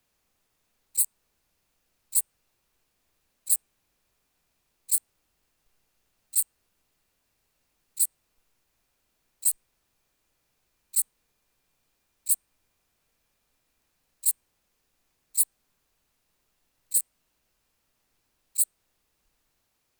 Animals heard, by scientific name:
Eupholidoptera megastyla